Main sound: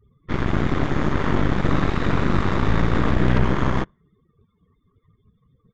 pump